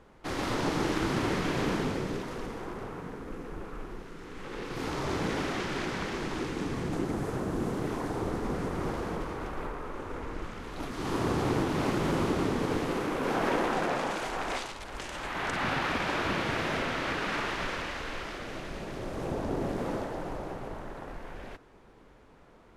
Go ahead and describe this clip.
Waves on rocky beach
Waves on the Channel Coast at Étretat, rolling back from a rocky beach - recorded with Olympus LS-11